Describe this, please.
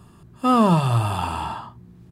Male Ahhhh
Male voice relief sound - relaxing